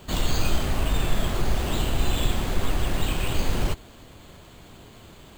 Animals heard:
Black-throated Blue Warbler, Blue Jay, Red-eyed Vireo